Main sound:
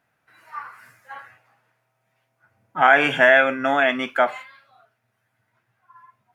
cough